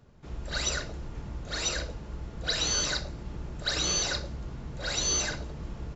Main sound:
slide rail